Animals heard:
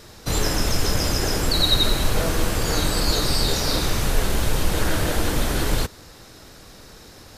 Black-throated Blue Warbler, Blackburnian Warbler, Magnolia Warbler, Winter Wren